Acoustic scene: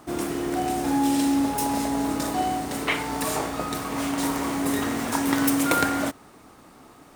crowded indoor